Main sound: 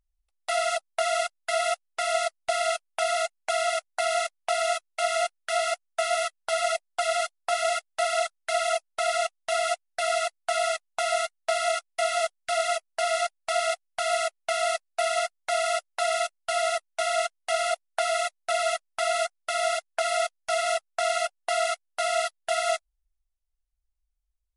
alarm